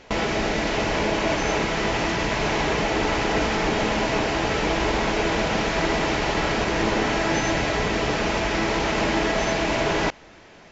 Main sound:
fan